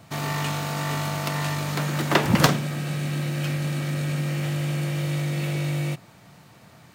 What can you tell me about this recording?
Old fridge vibrating motor sound.